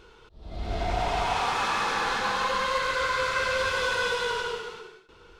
Ghost scream
Horror, Loud, Scary, Scream, Serious